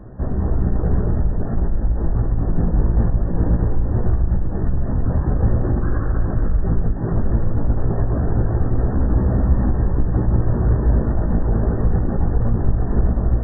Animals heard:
Eastern Phoebe, Red-bellied Woodpecker